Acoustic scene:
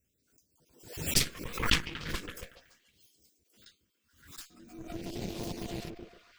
kitchen